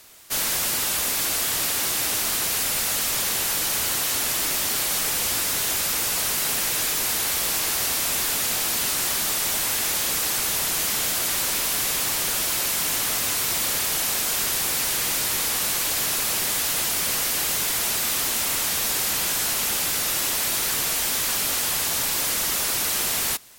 Raw Data 8
Various computer programs, images and dll/exe files opened as Raw Data in Audacity.